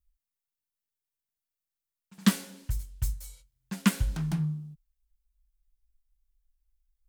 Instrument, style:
drum kit, funk